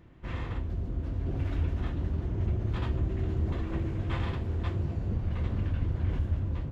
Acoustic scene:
bus